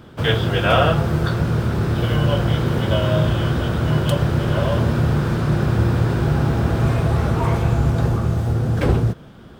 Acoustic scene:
subway